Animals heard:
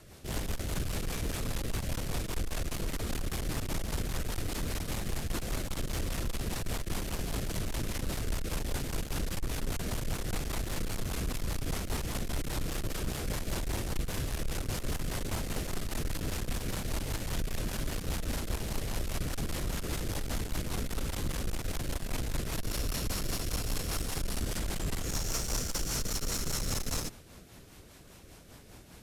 Red Squirrel